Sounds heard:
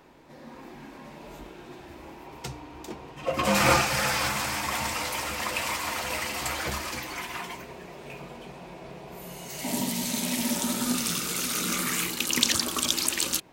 running water, toilet flushing